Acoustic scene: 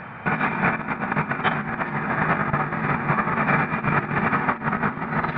subway